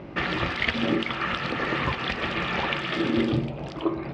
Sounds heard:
running water, toilet flushing